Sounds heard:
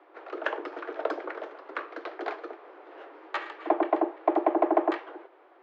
keyboard typing